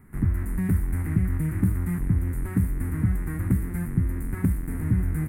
Arturia Acid Chorus Loop
Created With:
Arturia Minibrute
Arturia Drumbrute
Novation Circuit (Drums Only)
February 2019